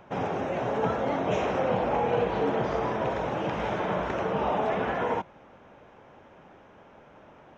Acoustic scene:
crowded indoor